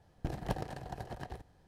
ferrero-küsschen-dose
SonicSnaps, Essen, January2013, Germany